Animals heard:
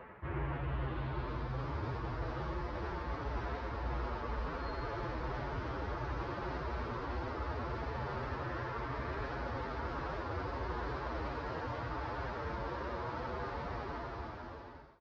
Song Sparrow